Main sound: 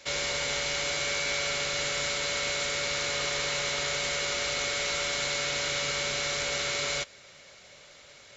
pump